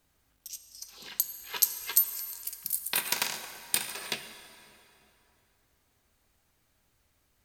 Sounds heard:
coin (dropping), domestic sounds and home sounds